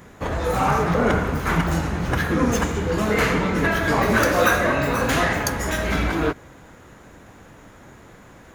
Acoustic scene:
crowded indoor